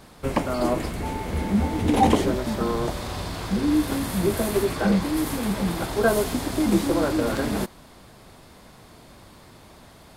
Japan Kyoto Busride
In Kyoto, November 2016. A bus ride. No talking people. A heavy, rumbling, shaking bus ride. Speaker announcements can be heard as well.
Recorded with Zoom H2N Handy recorder in MS Stereo.